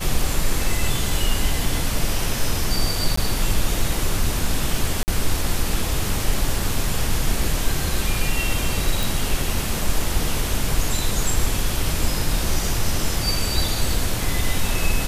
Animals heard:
Black-throated Green Warbler, Blackburnian Warbler, Blue-headed Vireo, Hermit Thrush